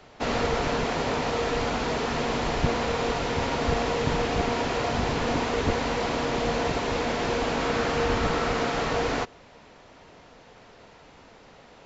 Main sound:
fan